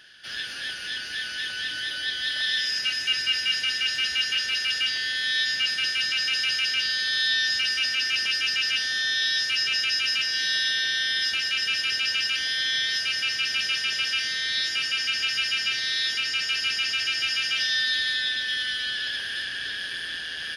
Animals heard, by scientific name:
Pomponia yayeyamana